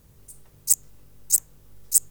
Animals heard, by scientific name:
Eupholidoptera garganica